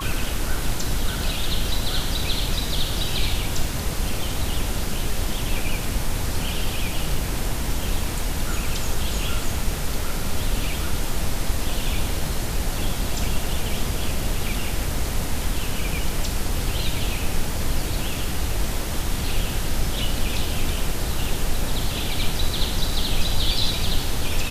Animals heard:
American Crow, Black-and-white Warbler, Indigo Bunting, Ovenbird, Red-eyed Vireo